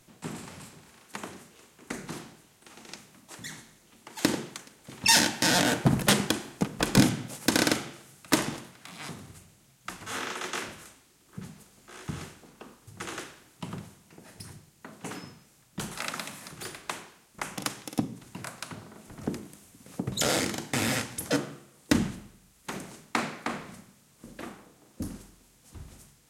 20190101 wooden.floor.creaking
Close take of someone walking on a creaky wooden floor. EM172 Matched Stereo Pair (Clippy XLR, by FEL Communications Ltd) into Sound Devices Mixpre-3 with autolimiters off.
creaking, wooden, walk, stairs, floor, footsteps, field-recording